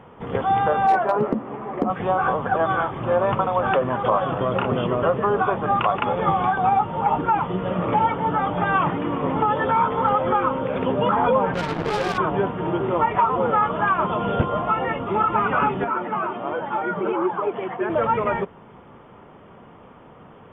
Deportación de ciudadano africano en un vuelo de Air France
African citizen deportation on a flight from Air France